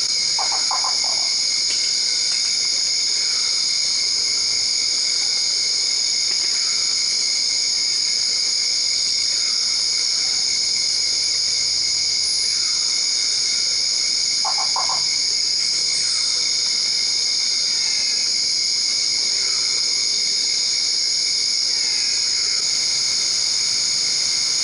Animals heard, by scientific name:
Boana lundii, Physalaemus marmoratus